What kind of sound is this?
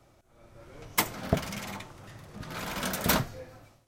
This sound was recorded in the UPF's bar. It was recorded using a Zoom H2 portable recorder, placing the recorder next to the cash box.
We can hear the sound of the box opening first and then closing.
bar, campus-upf, cash, money, UPF-CS13